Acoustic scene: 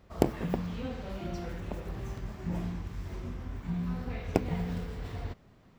cafe